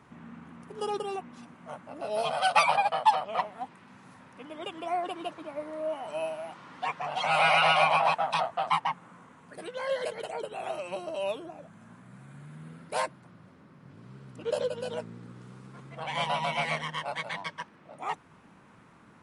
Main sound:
speech